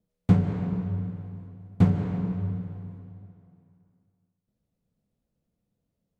Davul(Greek ethnic instrument) Beat Recorded in Delta Studios. Double Beat.
Effect used: Arena Space designer. (Double Shot)